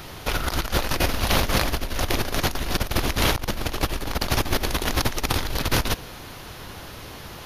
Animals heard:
American Crow